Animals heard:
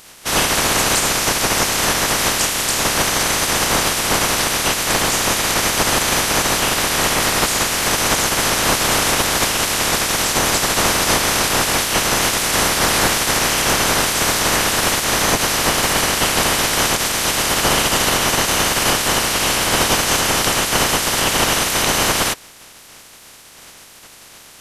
Rufous-capped Warbler